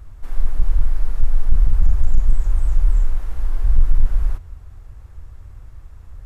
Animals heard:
Blackburnian Warbler